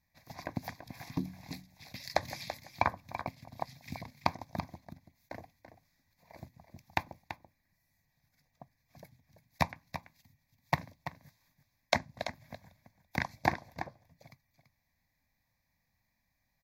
Large rocks
Lifting some breadbox sized rocks and dropping them on softball sized rocks. Also rubbing rocks of various sizes together.